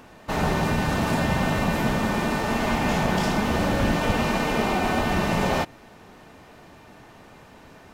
Record in the Kiev metro: descent on escalator and waiting for train (station "Syrec'ka").